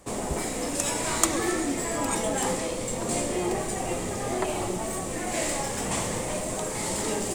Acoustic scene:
restaurant